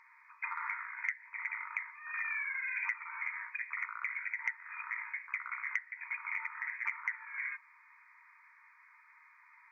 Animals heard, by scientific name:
Dendropsophus minutus, Leptodactylus podicipinus, Phyllomedusa sauvagii, Physalaemus albonotatus, Pithecopus azureus